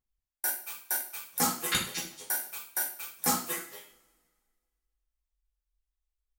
water drops
A loop made from a recorded waterdrops
loop, percs, rythm